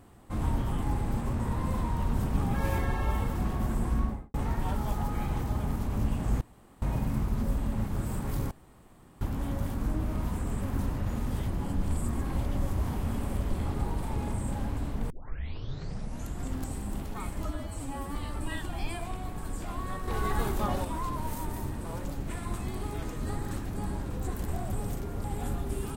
0132 Street Miglore
Crowded street. Music in the street, people walking and talking. Traffic. Some wind noise.
20120121
korean, street, field-recording, seoul, voice, korea